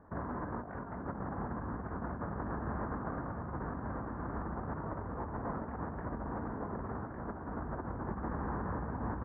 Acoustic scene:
street